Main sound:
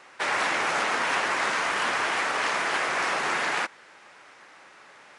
clapping